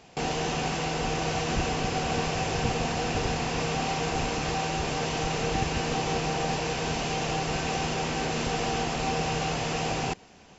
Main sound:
fan